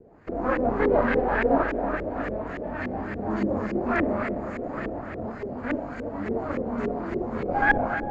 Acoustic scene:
crowded indoor